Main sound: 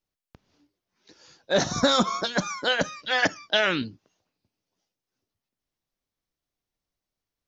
cough